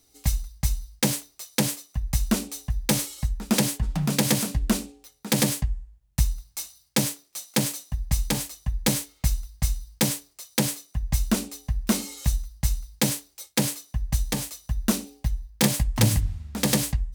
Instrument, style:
drum kit, funk